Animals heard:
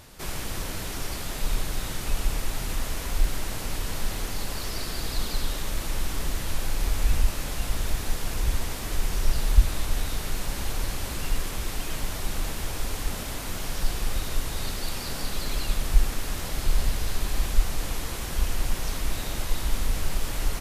American Robin, Mountain Chickadee, Yellow-rumped Warbler